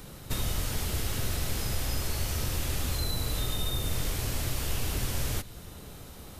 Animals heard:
Black-capped Chickadee, Black-throated Green Warbler, Ovenbird